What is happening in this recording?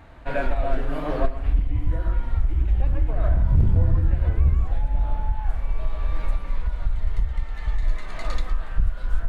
161125-005americanfootball-st
American football in Lexington, Kentucky.